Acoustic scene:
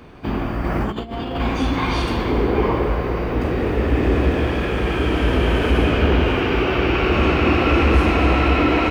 subway station